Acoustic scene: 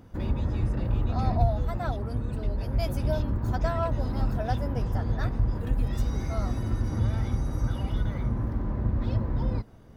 car